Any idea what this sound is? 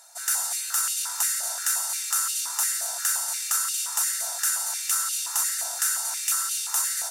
909 Ride Loop 130BPM
Sample from my latest free sample pack. Contains over 420 techno samples. Usefull for any style of electronic music: House, EDM, Techno, Trance, Electro...
YOU CAN: Use this sound or your music, videos or anywhere you want without crediting me and monetize your work.
YOU CAN'T: Sell them in any way shape or form.